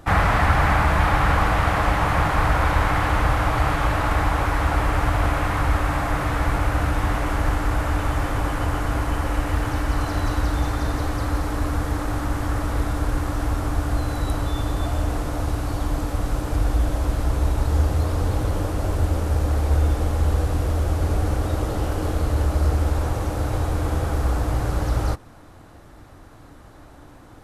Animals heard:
Black-capped Chickadee